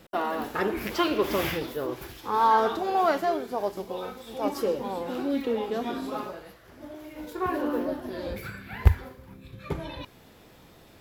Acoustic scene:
crowded indoor